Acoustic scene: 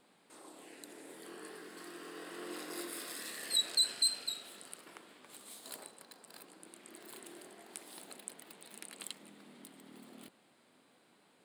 residential area